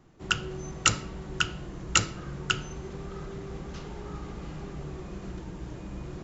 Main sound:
valve